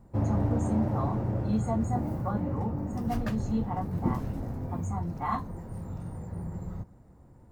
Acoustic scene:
bus